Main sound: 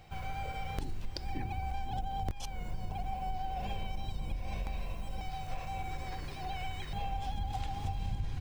mosquito